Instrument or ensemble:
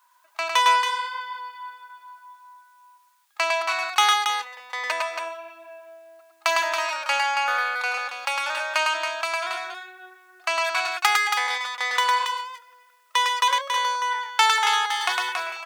acoustic guitar